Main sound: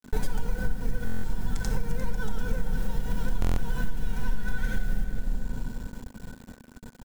mosquito